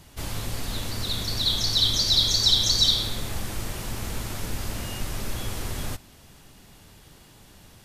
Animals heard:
Hermit Thrush, Ovenbird